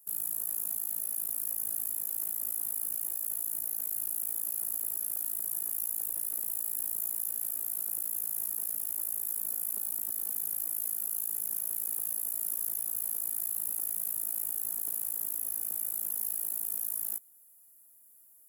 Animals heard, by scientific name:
Bradyporus oniscus